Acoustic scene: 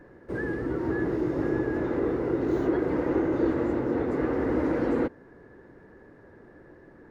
subway